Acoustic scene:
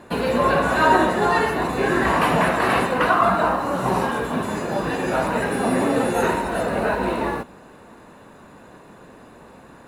cafe